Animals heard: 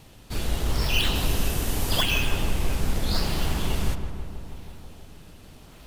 Eastern Wood pewee, Red-eyed Vireo